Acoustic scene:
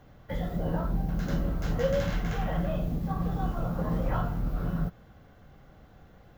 elevator